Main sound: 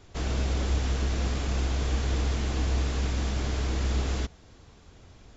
fan